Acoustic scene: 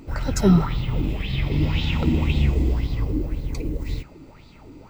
car